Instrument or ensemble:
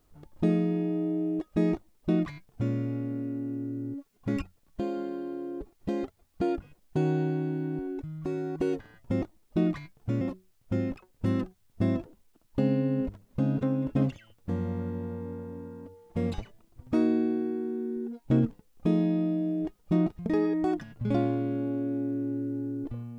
acoustic guitar